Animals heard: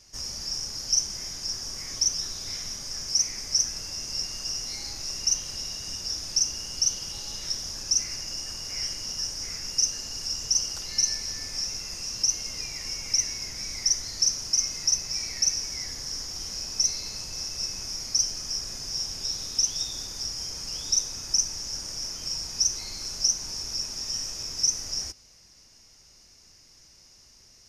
Black-faced Antthrush, Dusky-capped Greenlet, Gray Antbird, Screaming Piha, Thrush-like Wren, Yellow-margined Flycatcher, unidentified bird